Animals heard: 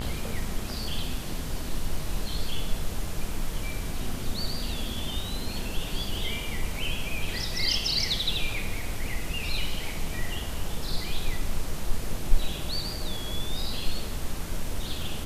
Eastern Wood pewee, Mourning Warbler, Red-eyed Vireo, Rose-breasted Grosbeak